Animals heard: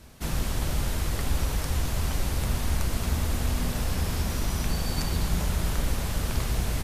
Black-throated Green Warbler